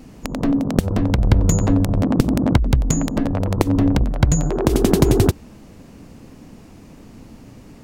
Boolean Long 1
Electronic drum loop